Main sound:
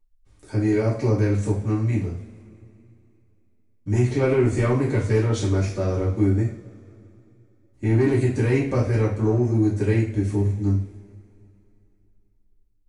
speech